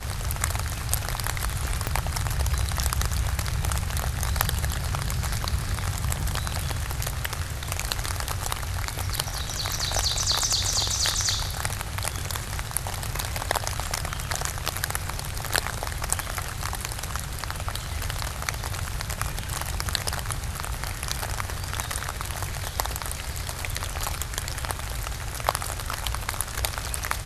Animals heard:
Ovenbird